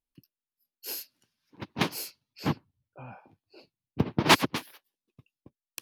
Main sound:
sniff